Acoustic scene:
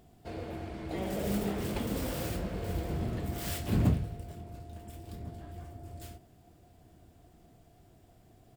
subway